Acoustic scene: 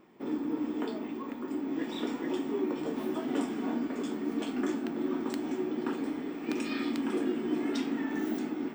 park